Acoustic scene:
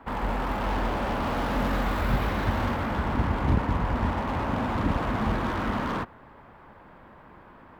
street